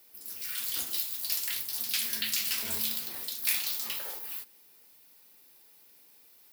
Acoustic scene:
restroom